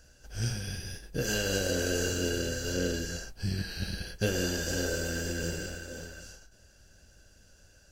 zombie young man lament
The lament of a young man zombie. It includes a moan of pain. Created for my short film Fallen Valkiria. Actor: Juan Carlos Torres.